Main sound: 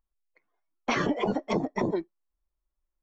cough